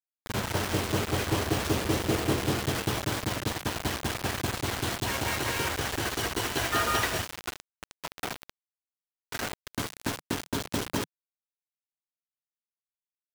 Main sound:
jackhammer